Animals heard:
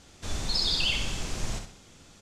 Eastern Wood pewee, Red-eyed Vireo